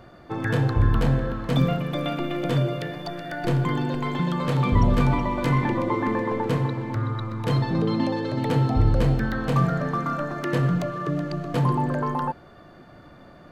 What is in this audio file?
Midnight Landing *Unfinished*
120BPM
*The complete version will bring the synths back a little and allow the percussion more presence, while also being full and complete, some sections are noted to change.*
There has been a big gap from my last upload till now, I was hoping to release something more full and complete although got caught up in my studies, So I thought I would release the unfinished version of my Death Stranding inspired Track. Props to LowRoar and Iceland for the initial inspiration.
Kojima, Sci-fi, Ambient, Music, DeathStranding, Space, Orchestra, Icelandic, violin, LowRoar, concert, video-game, Future, Harmonics, Explore, hope, Electronic, apocalypse, DontBeSoSerious, Ambience, Melody, Fiction, beyond, Piano